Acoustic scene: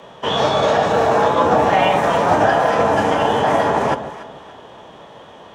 subway